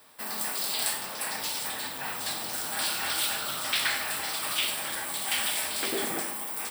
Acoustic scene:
restroom